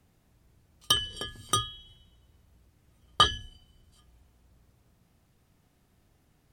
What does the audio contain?
metal pipe 5
Making noise with a 2in galvanized metal pipe - cut to about 2 ft long.
Foley sound effect.
AKG condenser microphone M-Audio Delta AP
soundeffect, foley